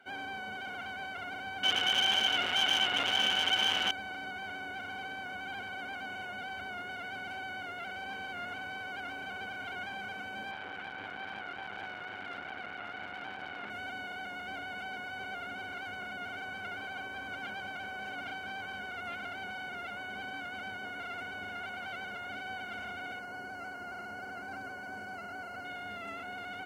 a dusty ventilation exhaust in a toilet-room.
EM172-> TC SK48.